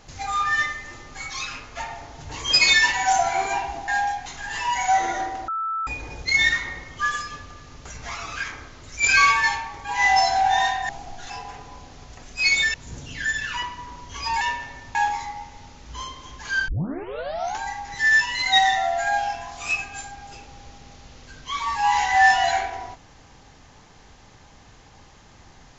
This is the second of two improvisations created by recording the strange sounds caused by the reverberation of the bird cage bars while cleaning it.